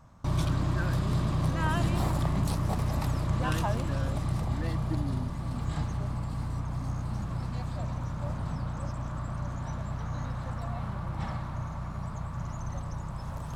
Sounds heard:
bird, train, wild animals, animal, rail transport, vehicle